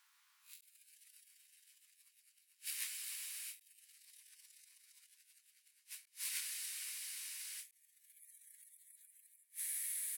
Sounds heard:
rattle (instrument), percussion, musical instrument, music